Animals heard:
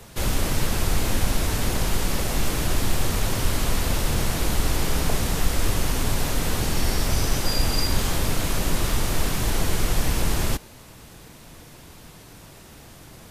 Black-throated Green Warbler